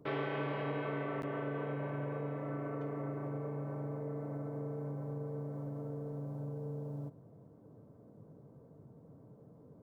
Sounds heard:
gong, percussion, musical instrument, music